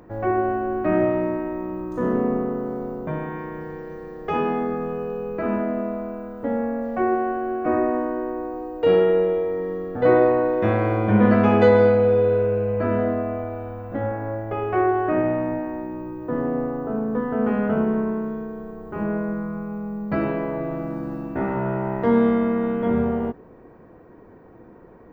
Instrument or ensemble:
solo piano